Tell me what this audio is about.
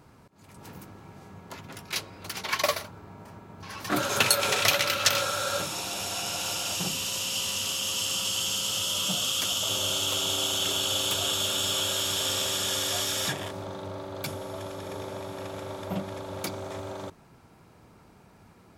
Paid Coffee machine 2
Getting a cup of coffe from a paid coffe machine.
coffee, coin, cups, hydraulics, insert, machine, paid